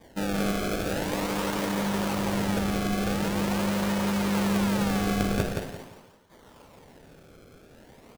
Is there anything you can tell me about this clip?
Microwave Oven Sharp
This is a Sharp Microwave Oven being programmed (beep beep) and then stopped. It was recorded in stereo (not that a microwave has a lot of stereo information in it) using a Rode NT4 plugged into the mic-in on an Edirol R-09.
field-recording, domestic, buttons, beep, electro-mechanical, microwave-oven, electronics, kitchen, heat